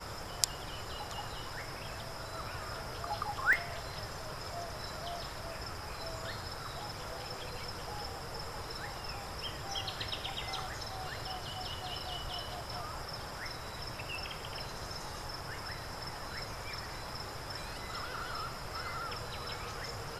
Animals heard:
Emerald-spotted Wood-Dove, Slate-colored Boubou